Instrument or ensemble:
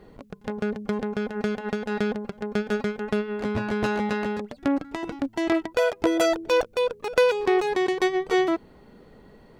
acoustic guitar